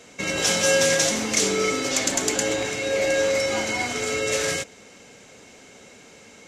Casino Noise
Various noises recorded in casino's mixed together.
Casino-background, slot-machine